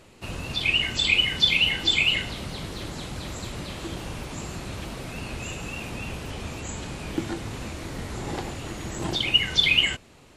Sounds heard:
chirp and tweet, bird vocalization and bird call and bird song, bird, wild animals, animal